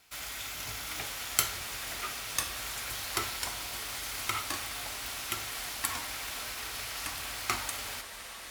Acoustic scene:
kitchen